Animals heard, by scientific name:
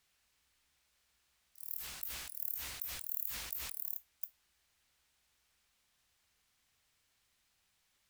Barbitistes ocskayi